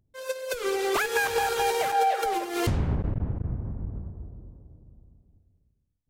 W.I.O.dubstep loop007
dubstep, drums, drum, synthesizer, electro, bass, synth, loop